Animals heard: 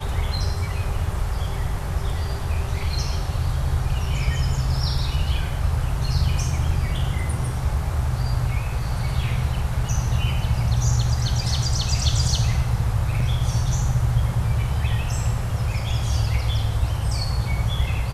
Gray Catbird, Ovenbird, Yellow Warbler